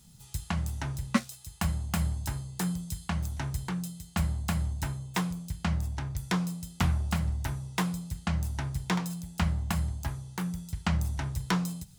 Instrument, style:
drum kit, latin